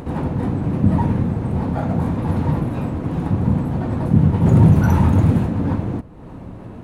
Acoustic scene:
bus